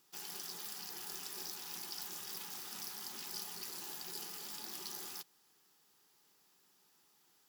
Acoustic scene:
restroom